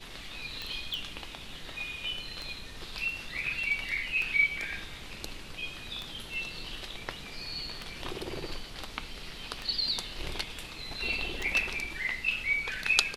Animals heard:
Hawaii Akepa, Iiwi, Red-billed Leiothrix